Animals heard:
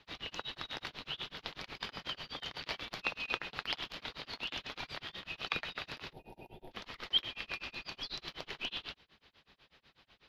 Iiwi